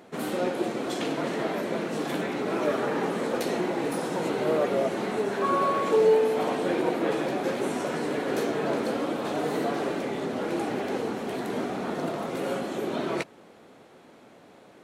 office ambience
People talking in a brazillian registry office.